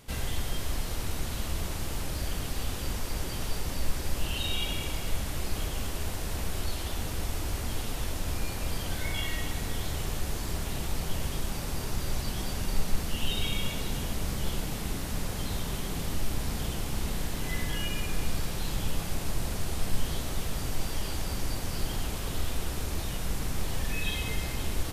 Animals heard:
Red-eyed Vireo, Wood Thrush, Yellow-rumped Warbler